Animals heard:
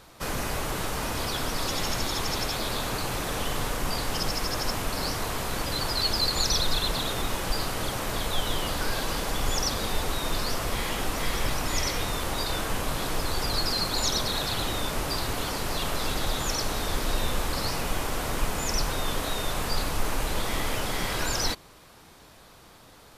Dusky Flycatcher, Green-tailed Towhee, Mountain Chickadee, Mountain Quail, Red-breasted Nuthatch, Steller's Jay, Yellow-rumped Warbler